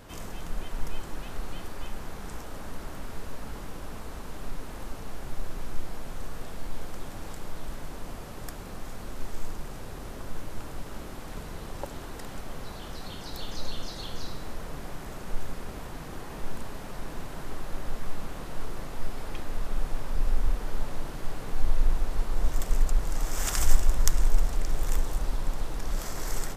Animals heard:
Ovenbird, Red-breasted Nuthatch